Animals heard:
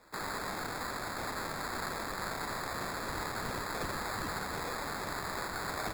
Fox Sparrow, Western Tanager